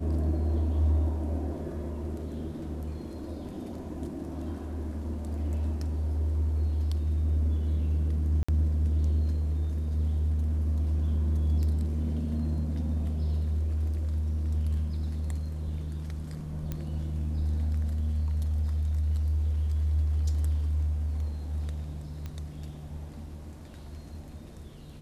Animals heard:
Red-eyed Vireo